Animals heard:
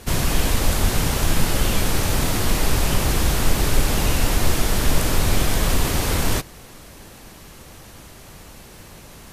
Red-eyed Vireo